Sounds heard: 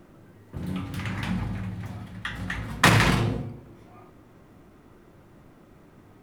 sliding door, slam, door, domestic sounds and home sounds